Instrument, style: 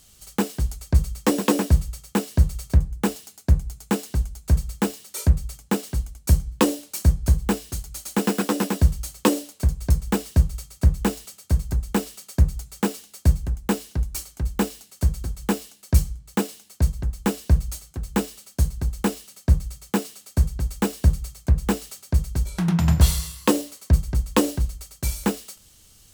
drum kit, rock